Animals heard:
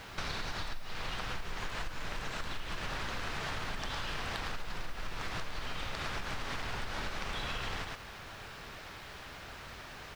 Blackburnian Warbler, Ovenbird, Red-eyed Vireo